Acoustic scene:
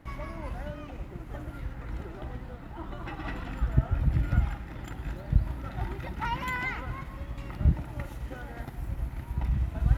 park